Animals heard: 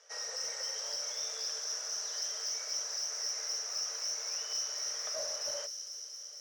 Black-faced Antthrush, Bluish-fronted Jacamar, Piratic Flycatcher, unidentified bird